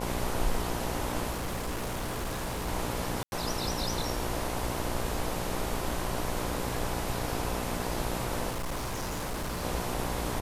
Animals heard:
Dusky Flycatcher, MacGillivray's Warbler